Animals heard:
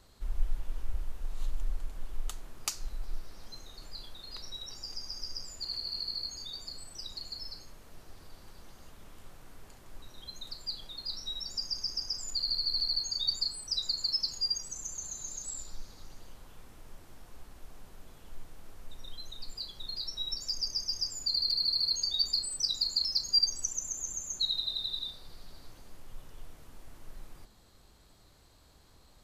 Black-throated Blue Warbler, Dark-eyed Junco, Winter Wren